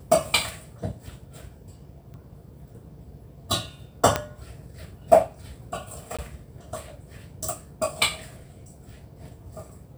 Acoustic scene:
kitchen